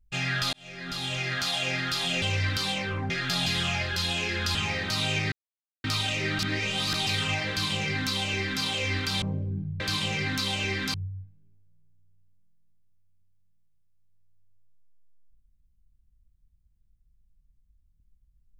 Phaser chord #2
Phaser Chord in Serum